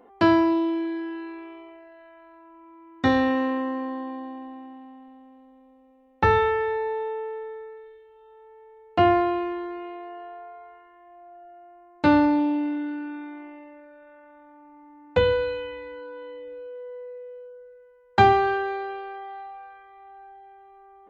G Major MixoLydian